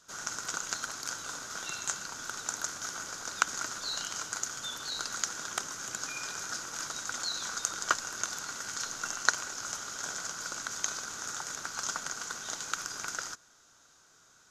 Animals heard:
Apapane, Iiwi